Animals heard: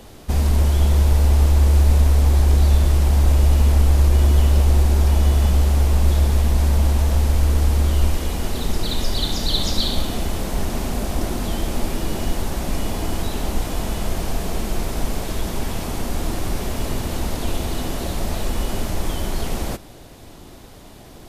Blue-headed Vireo, Ovenbird, Red-breasted Nuthatch